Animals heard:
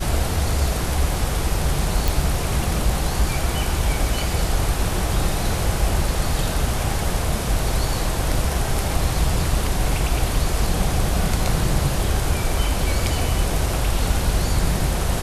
unidentified bird